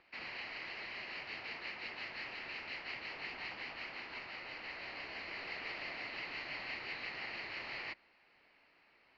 Field recording of cicadas in a summer afternoon.